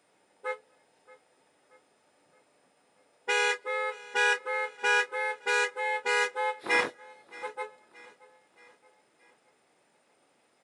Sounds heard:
vehicle horn and car horn and honking, car, motor vehicle (road), vehicle, alarm